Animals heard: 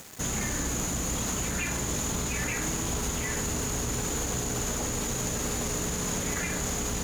Long-tailed Manakin